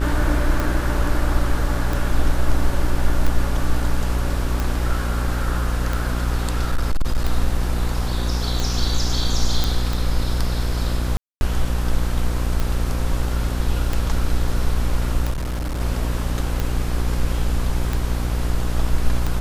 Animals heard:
American Crow, Ovenbird